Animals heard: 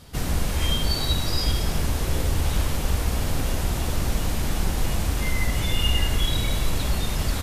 Hermit Thrush, Winter Wren